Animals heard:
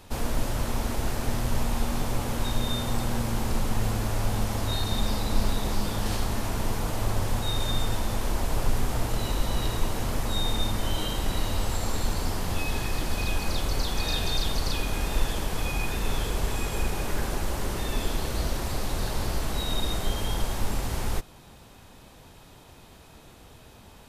American Goldfinch, Black-capped Chickadee, Blue Jay, Ovenbird